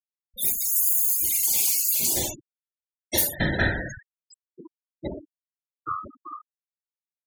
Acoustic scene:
restroom